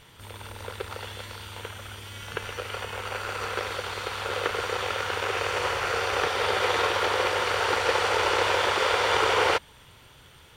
electric water boiler 2
Heating cold water in an electric water boiler - kettle until boiling and automatic switch off. Notice the different sounds which develop during increasing temperature. Sony ECM-MS907, Marantz PMD671.
heating, boiling, bubble